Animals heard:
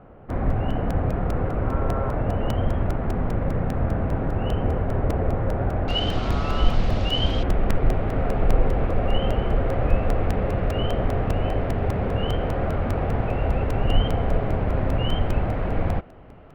unidentified bird